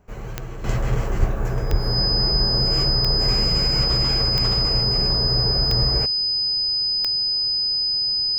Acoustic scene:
elevator